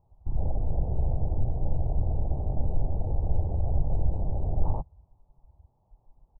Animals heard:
Black-throated Blue Warbler, Red-eyed Vireo, Wood Thrush